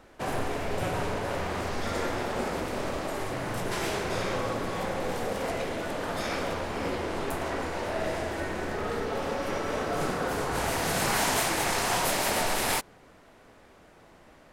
Shopping mall in recorded, in MS stereo, same recording dif mics